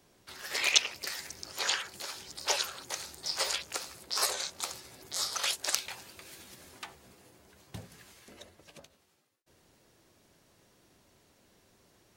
Extended squish sounds created with very wet paper towel.
goo, Marsh, muck, mud, Ooze, slogging, sound, Squish, Swamp